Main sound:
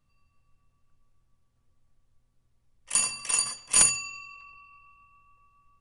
bell